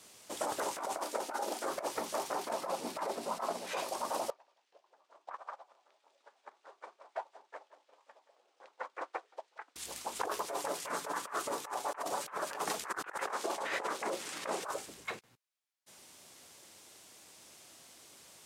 Shaking a Palmtree
shaking a palm tree anda a paper sheet at the same time.
Cali, paper, shake, sheet, Technica